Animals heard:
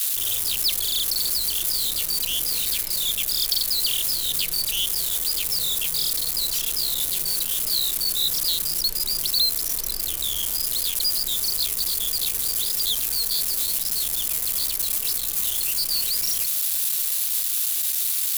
Eurasian Skylark, Hawaii Amakihi